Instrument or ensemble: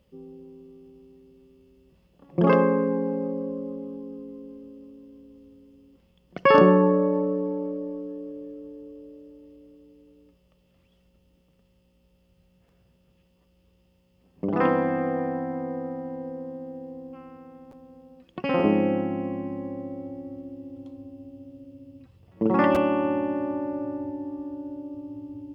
electric guitar